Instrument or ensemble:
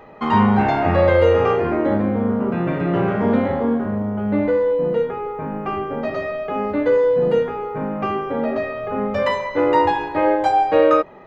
solo piano